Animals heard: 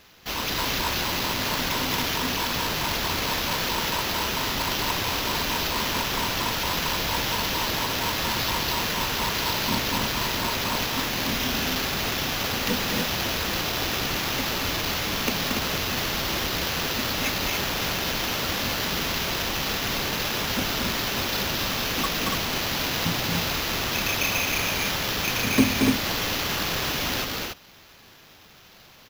Black-throated Barbet